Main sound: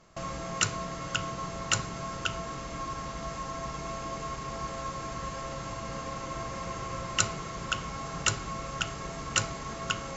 valve